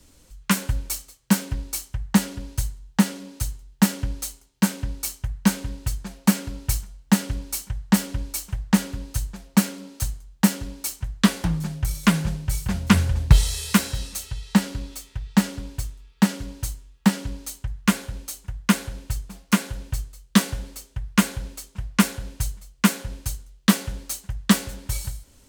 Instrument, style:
drum kit, rock